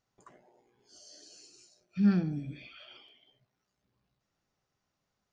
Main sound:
sigh